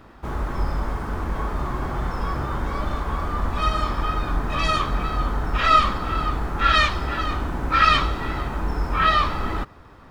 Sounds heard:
gull and seagull, bird, wild animals, animal